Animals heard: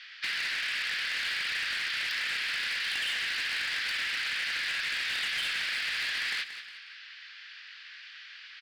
Red-eyed Vireo